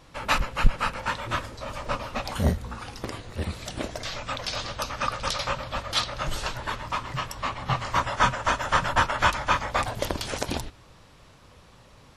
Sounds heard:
dog, domestic animals and pets, animal